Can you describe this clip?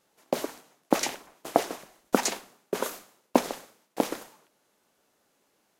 Footsteps In Squeaky Shoes
Footsteps recorded by TASCAM DR-100; edited in Sound Forge.
footstep, squeaky, shoe